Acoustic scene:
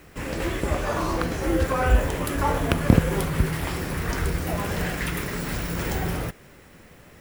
crowded indoor